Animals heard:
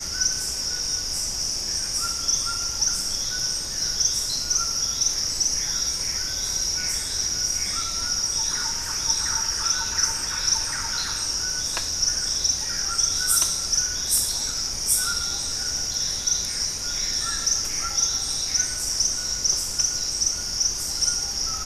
Gray Antbird, Plumbeous Pigeon, Thrush-like Wren, White-throated Toucan